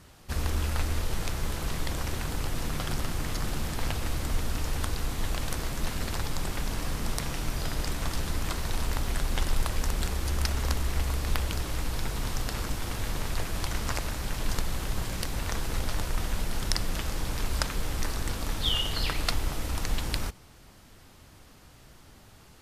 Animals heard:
Black-throated Green Warbler, Blue-headed Vireo